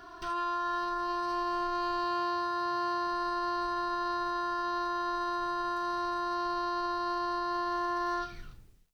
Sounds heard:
wind instrument and woodwind instrument, musical instrument, music